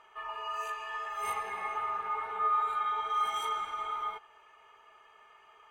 A heavenly (kinda) drone sound, using offthesky's windchime sound stretched out with its pitch lowered, layered with a light chorus in the background.
ambient, chant, drone, heavenly, holy